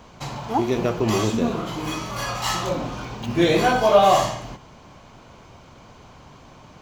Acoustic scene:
restaurant